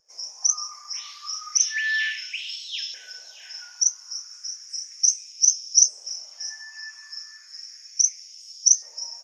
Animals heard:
Black-faced Antthrush, Buff-breasted Wren, Gray Antbird, Screaming Piha